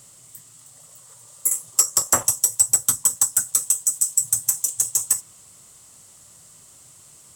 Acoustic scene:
kitchen